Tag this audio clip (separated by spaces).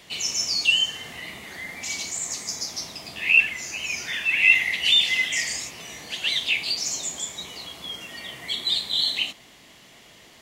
before forest morning sunrise